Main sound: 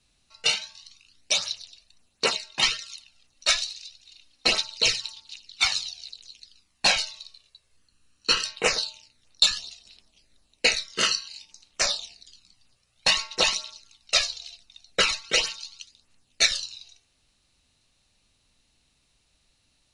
drums